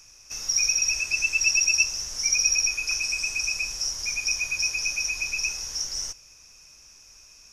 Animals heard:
White-throated Toucan